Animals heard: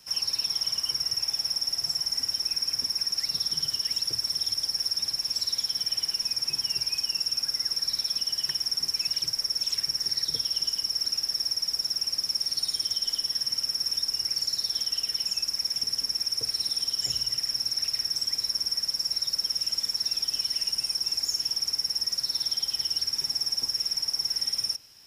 Red-backed Scrub-Robin